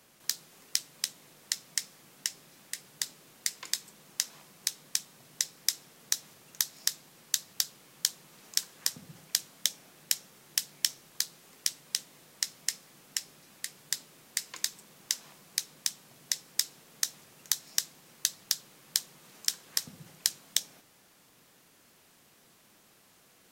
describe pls
mySound GWAEtoy pairofpliers
Etoy, colour, mySound, texture